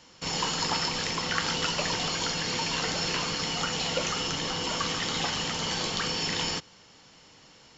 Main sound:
pump